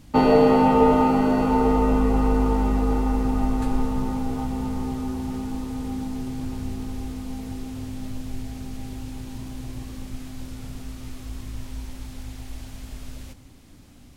Cymbal Swell 009
bowed cymbal swells
rare 18" Zildjian EAK crash ride
clips are cut from track with no fade-in/out. July 21St 2015 high noon in NYC during very hot-feeling 88º with high low-level ozone and abusive humidity of 74%.
ambient, bowed-cymbal